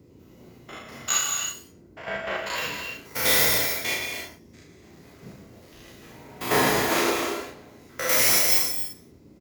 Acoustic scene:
kitchen